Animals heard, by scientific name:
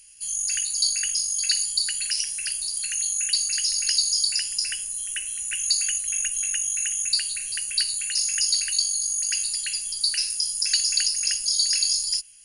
Dendropsophus nanus, Leptodactylus podicipinus